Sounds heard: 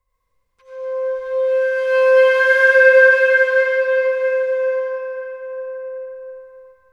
wind instrument and woodwind instrument, musical instrument, music